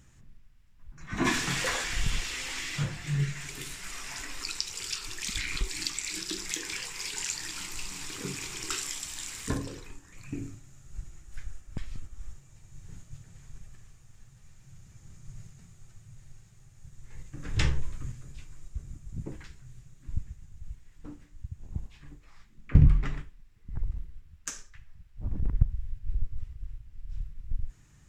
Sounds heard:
door open close, footsteps, light switch, running water, toilet flushing